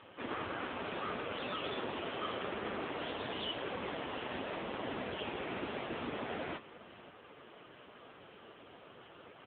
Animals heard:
American Crow, Black-capped Chickadee, Red-eyed Vireo